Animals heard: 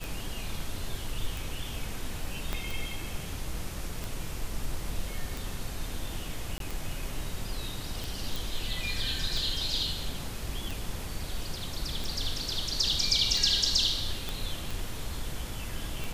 Black-throated Blue Warbler, Ovenbird, Red-eyed Vireo, Scarlet Tanager, Veery, Wood Thrush